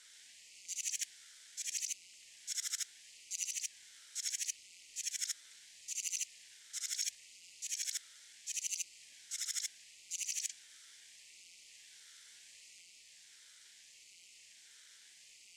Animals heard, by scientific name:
Platycleis albopunctata